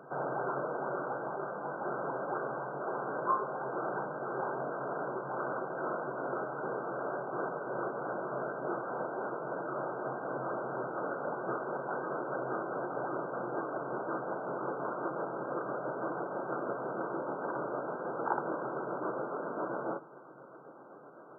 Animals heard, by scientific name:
Boana albomarginata, Leptodactylus notoaktites